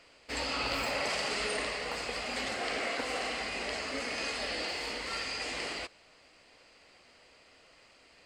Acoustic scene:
subway station